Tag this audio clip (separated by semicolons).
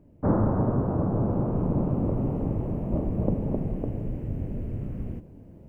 army; caliber; explosion; fire; shot